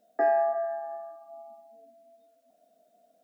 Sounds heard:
gong, percussion, musical instrument, music